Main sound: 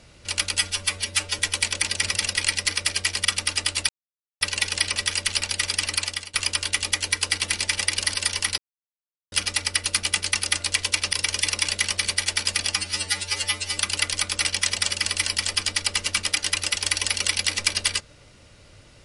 washing machine